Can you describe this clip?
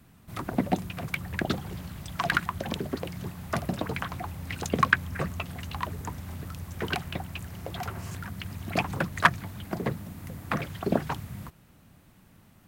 Soutuvene, liplatus venettä vasten / Rowing boat, wooden, small waves lapping against the boat, holding still on a lake when fishing, autumn
Puinen vene, puuvene paikoillaan järvellä, kalassa, syksy. Pienet aallot liplattavat venettä vasten.
Paikka/Place: Suomi / Finland / Vihti, Jokikunta
Aika/Date: 01.10.1987